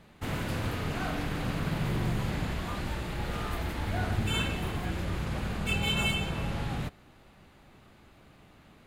LS 34151 PH ManilaWalk
Walking in Manila, Philippines. (binaural, please use headset for 3D effect).
This binaural audio file is one of the recordings I made in Manila a few days before Christmas 2018, while I was rambling in the shops and in the crowded streets of Divisoria and Baklaran, which are two places where you can find many sellers and vendors who sell everything you’d like to buy...
Here, the record starts inside a shop, and I’m going out to walk in the street.
Recorded in December 2018 with an Olympus LS-3 and Soundman OKM I binaural microphones (version 2018).
Fade in/out and high pass filter at 80Hz -6dB/oct applied in Audacity.
ambience, atmosphere, Baklaran, binaural, buyers, car, city, crowd, Divisoria, engines, field-recording, horns, jeep, jeepney, mall, Manila, motorcycle, noise, people, Philippines, sellers, shops, soundscape, street, streets, talking, town, vehicles, vendors, voices